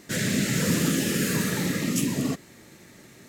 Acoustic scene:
street